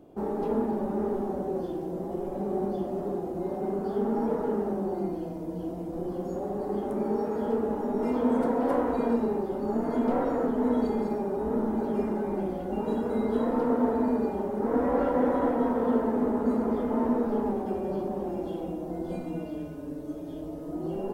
Haunting Arizona Wind 2021
A haunting wind in southern Arizona with windchimes. Recorded at an alpaca farm.
haunting, wind, wind-chimes, field-recording, desert